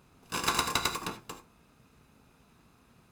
Creak Wood Floor 10
A sound of a creack on a wooden floor recorded on set for a short film.
This is one of the many, so check out the 'Creacks' pack if you need more different creaks.
Used Sony PCM-D50.